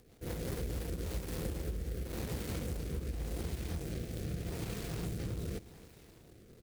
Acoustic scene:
subway